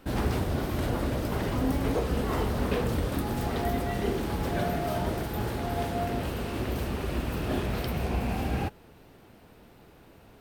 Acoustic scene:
subway station